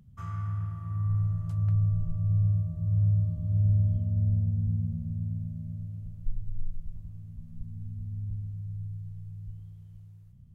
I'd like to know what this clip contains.
Nagra ARES BB+ & 2 Schoeps CMC 5U 2011
A small chinese cymbal hit with hand, very close with phaser and compressor.